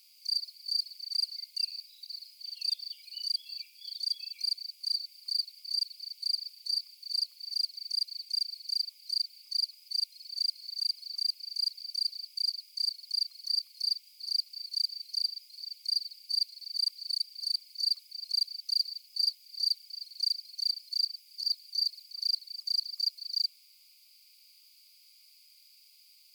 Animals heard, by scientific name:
Gryllus campestris